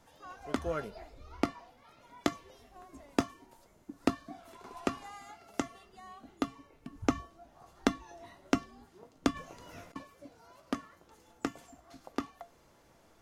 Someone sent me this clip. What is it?
From the playground